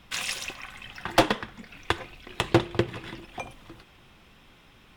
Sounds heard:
water tap and faucet, domestic sounds and home sounds